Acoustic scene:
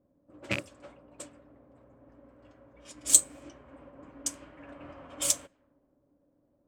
kitchen